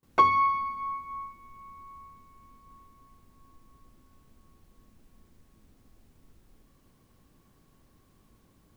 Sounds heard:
piano, keyboard (musical), musical instrument, music